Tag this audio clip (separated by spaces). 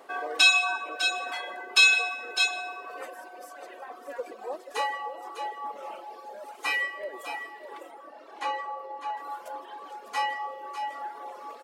astronomical clock bells noon chime